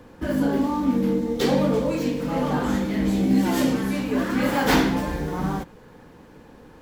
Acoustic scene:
cafe